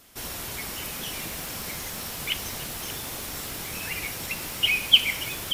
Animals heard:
Common Bulbul